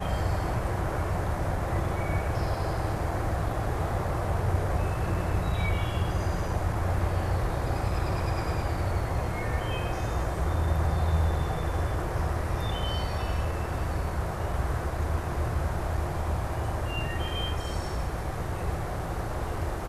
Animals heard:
American Robin, Song Sparrow, Wood Thrush